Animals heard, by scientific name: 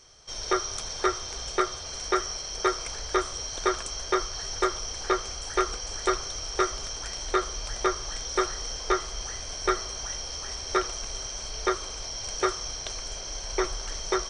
Boana faber, Leptodactylus notoaktites